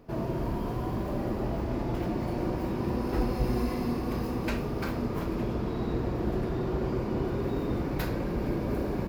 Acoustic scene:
subway